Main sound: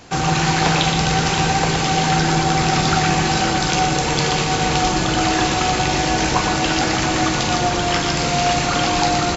pump